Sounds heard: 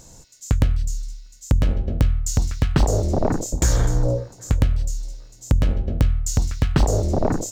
drum kit, percussion, musical instrument, music